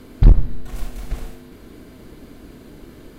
Some random FX Sounds // Dopefer A100 Modular System
fx, modular